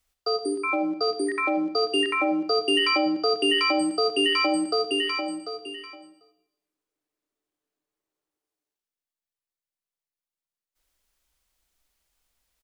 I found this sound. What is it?
beeps in rhythm made with a computer. recorded and edited with logic synth plug ins.